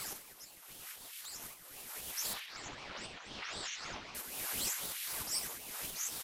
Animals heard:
White-crowned Sparrow